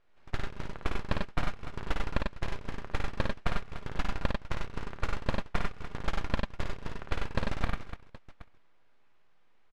Tops Loop 115bpm
A hats/percussion loop for backing up your drums.